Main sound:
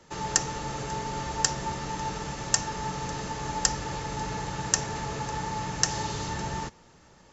valve